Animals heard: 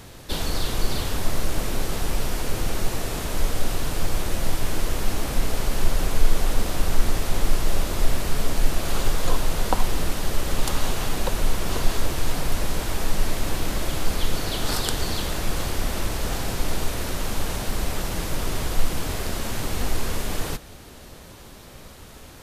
Ovenbird